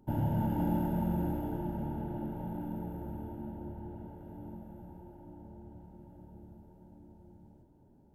beautiful drone to give a suspense feeling